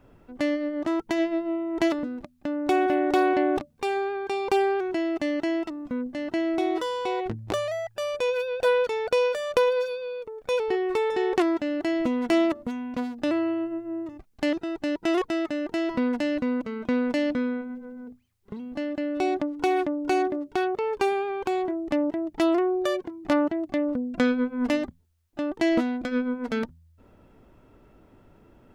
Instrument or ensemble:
acoustic guitar